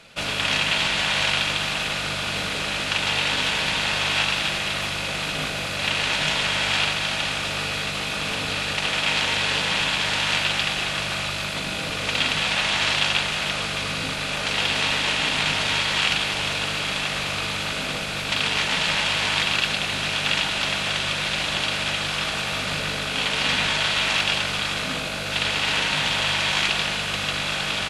This is the sound of an under-counter fridge freezer... perhaps, er, freezing something.
Freezer, Whir